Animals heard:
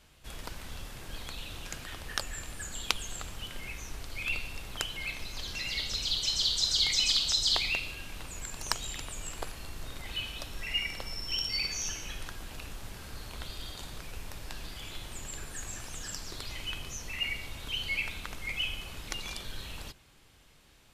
American Crow, American Robin, Black-capped Chickadee, Black-throated Green Warbler, Blackburnian Warbler, Eastern Kingbird, Ovenbird, Red-eyed Vireo, Yellow Warbler